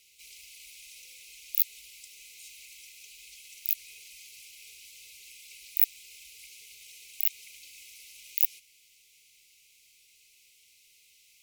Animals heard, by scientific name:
Phaneroptera nana